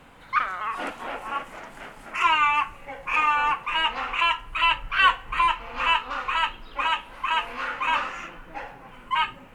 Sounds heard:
bird vocalization and bird call and bird song, bird, wild animals, animal